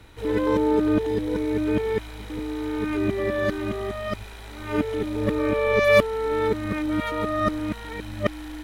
guitar loop indian invert
Short guitar melody inverted.. sounds like little breathing..
guitar, invert, indian